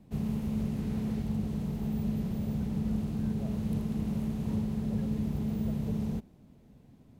Air Conditioner on a Camping place
sound, festival